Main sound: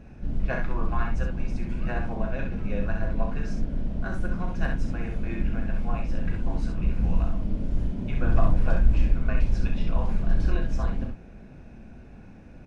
speech